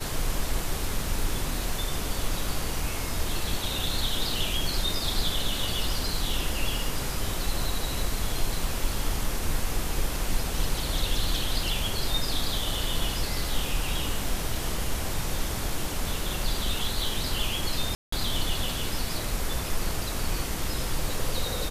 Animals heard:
Purple Finch, Winter Wren